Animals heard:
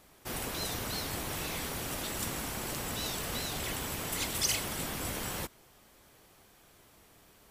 Eastern Violet-backed Sunbird, White-browed Sparrow-Weaver